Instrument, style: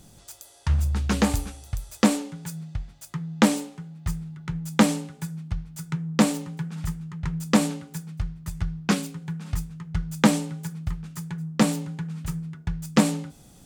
drum kit, rock